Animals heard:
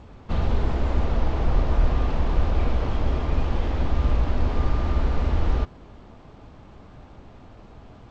Black-capped Chickadee, Ovenbird